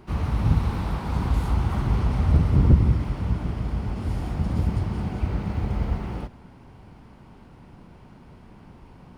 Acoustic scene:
street